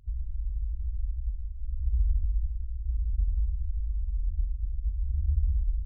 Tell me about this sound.
I filtered the flowing of the river and made it sound like a distant rumble like the storm is coming.